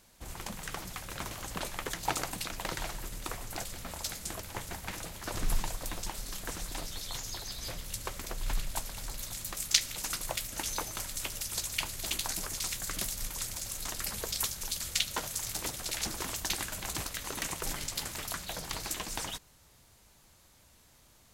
One minute of rain. In that time the intensity of the rain changed from moderate to sprinkle to moderate again. There are also some birds singing in the background. This is for an experiment showing the noise inherent in mics and preamps.
drips, gutter, rain, sprinkling